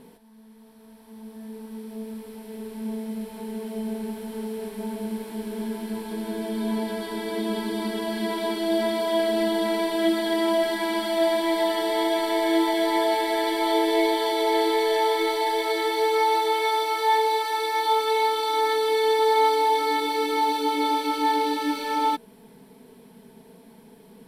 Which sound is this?
An ethereal sound made by processing female singing. Recording chain - Rode NT1-A (mic) - Sound Devices MixPre (preamp)
atmospheric, blurred, choir, emotion, ethereal, experimental, female, floating, girl, synthetic-atmospheres, vocal, voice